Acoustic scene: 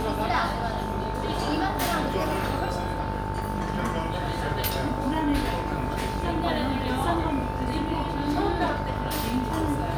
restaurant